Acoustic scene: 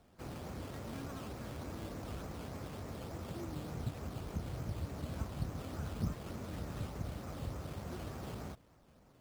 park